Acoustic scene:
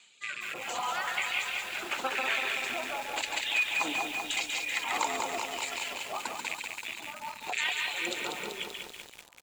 park